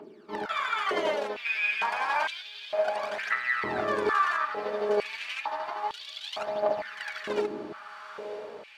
Casio CA110 circuit bent and fed into mic input on Mac. Trimmed with Audacity. No effects.